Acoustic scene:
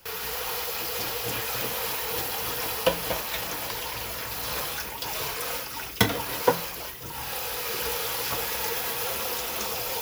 kitchen